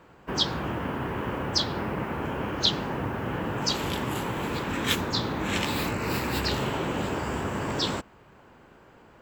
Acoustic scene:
residential area